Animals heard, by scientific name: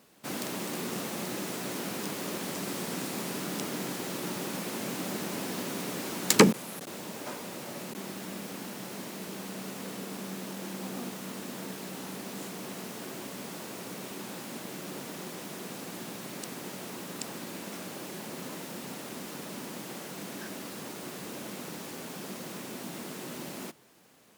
Chorthippus eisentrauti